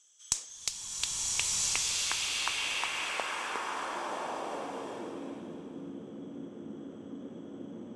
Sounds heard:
fire